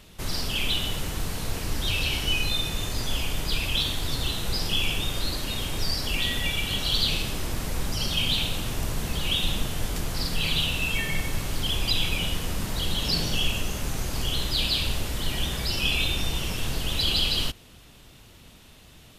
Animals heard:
Hermit Thrush, Red-eyed Vireo, Wood Thrush